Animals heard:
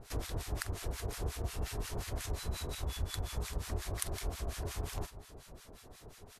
Black-capped Chickadee